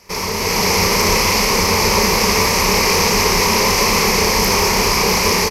Small Waterfall - (Pentalofos - Salonika) 21:33 30.04.12
A small waterfall in Galikos river, near Pentalofos Thessaloniki.
I used two recording modes, @ 90° and 120° angle on my ZOOM H2 Recorder.
I boosted the sample using Adobe Audition CS 5.5 "Masterig Effect".
Enjoy!
Water, Rilax, Waterfall, Ambient, Lake, River, Environment